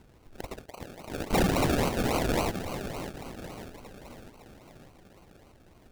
Coins being poured
Coins, Money, Sound-effect